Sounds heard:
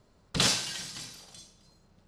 shatter, glass